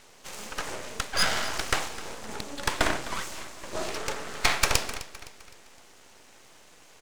door.echo
knob of a century-old door echoing in the silent, large hall of a convent /picaporte de una puerta muy antigua en un convento, resonando con eco
city, door, echo, field-recording, hall